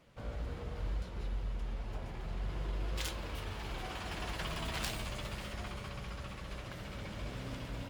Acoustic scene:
street